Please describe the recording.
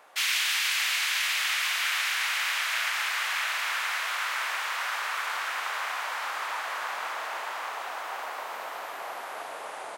Lunar Downlifter FX 1
For house, electro, trance and many many more!
lunar, fx, downlifter